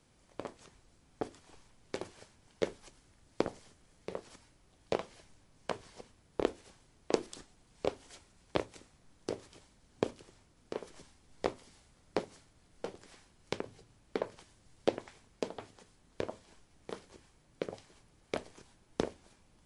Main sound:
footsteps